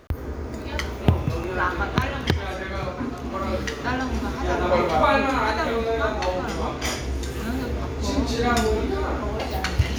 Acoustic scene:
restaurant